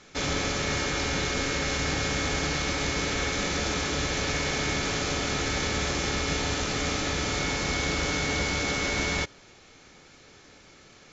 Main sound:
pump